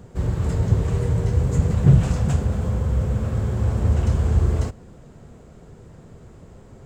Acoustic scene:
bus